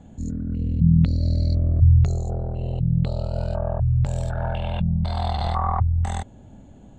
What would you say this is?
Deep gated vocal
My voice running through a vocal effects pedal then rhythmicly filtered in the octatrack.
vocal, rhythmic, effects